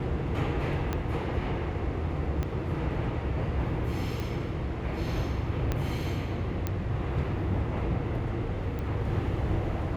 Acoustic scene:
subway